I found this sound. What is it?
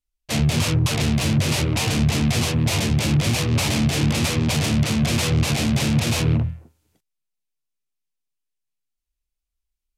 Metal Guitar Loops All but number 4 need to be trimmed in this pack. they are all 130 BPM 440 A with the low E dropped to D